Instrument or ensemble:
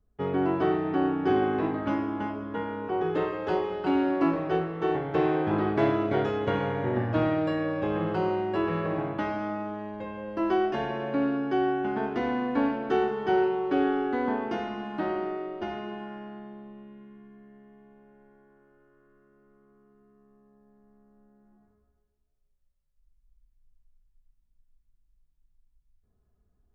solo piano